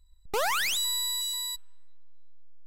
8-bit teleport sound.
8-bit, asset, arcade